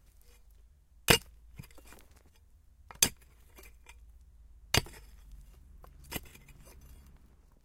Digging with pick axe
Digging earth with a pick
digging, earth, pick-axe